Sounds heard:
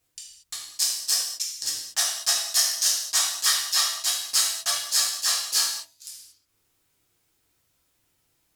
tools